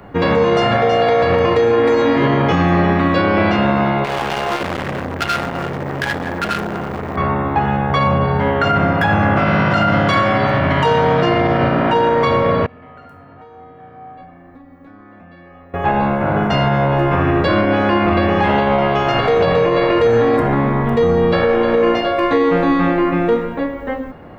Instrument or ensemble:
solo piano